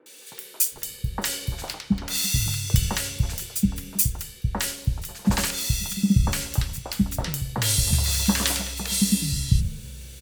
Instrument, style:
drum kit, pop